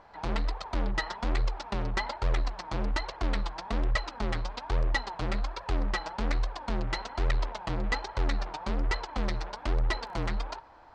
Zero Loop 6 - 120bpm
Distorted, Loop, Percussion, Zero